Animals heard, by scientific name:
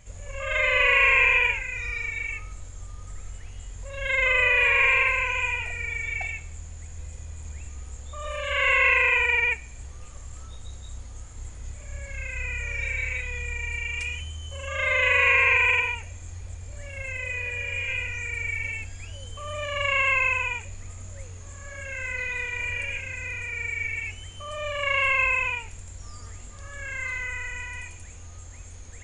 Ameerega picta, Leptodactylus fuscus, Physalaemus albonotatus